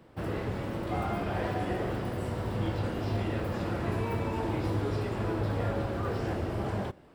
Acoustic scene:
subway station